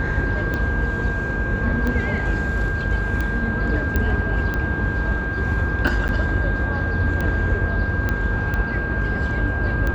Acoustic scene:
park